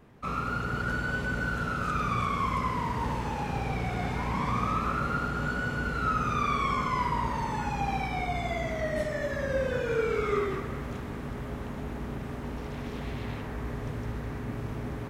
Ambulance Passing Wail And Yelp
This is a stereo recording of an Ambulance passing by. It starts with Wail, Yelp, then back to Wail again. Hope you like.